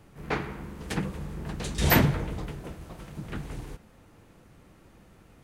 Take this elevator to visit the music technology group.